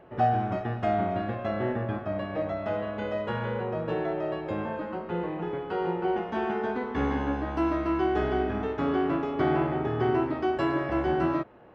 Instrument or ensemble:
solo piano